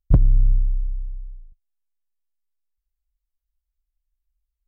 Sorrow State zay 808
Nice Zay style 808 I made and never used
metro, kick, percs, Zaytoven, sorrowstate, kenny, beat, loop, drum, short, loud, quantized, 808, beats, murda, murdabeatz, drums, trap, hard